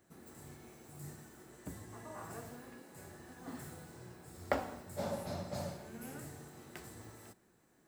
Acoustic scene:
cafe